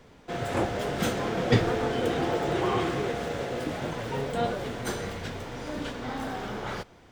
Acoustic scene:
subway